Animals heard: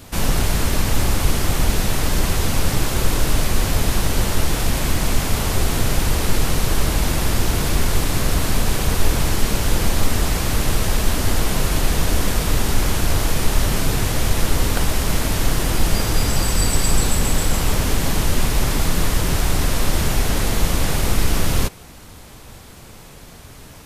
Blackpoll Warbler, Yellow-rumped Warbler